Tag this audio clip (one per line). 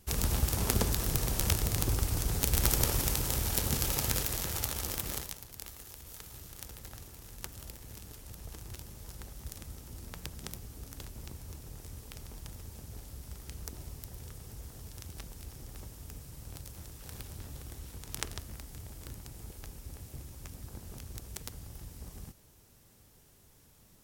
Medieval
flame
Torch
fantasy